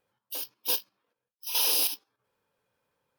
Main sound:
sniff